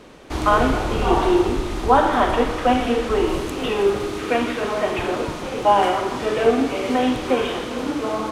German Train Station Ambience
Background ambience of a German Train Station. Some announcements are being made (German and English), trains are arriving and leaving, a few people are talking and a drunk socker fan with a megaphone is bawling about football songs.
Loudspeaker, Depot, Station, Fan, Football, Train, Megaphone, Rail, Platform, Socker, Engine, Railroad, Announcement, Singing, Railway, Tracks